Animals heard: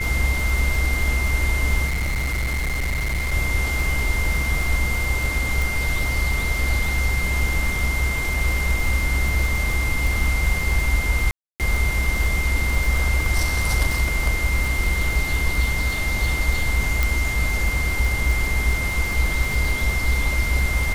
Black-and-white Warbler, Common Yellowthroat, Ovenbird